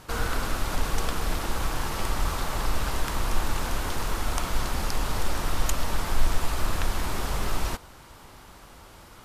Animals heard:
American Crow